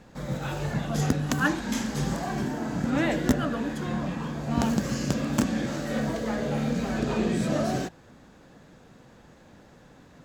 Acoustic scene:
crowded indoor